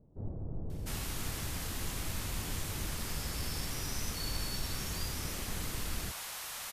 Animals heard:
Black-throated Green Warbler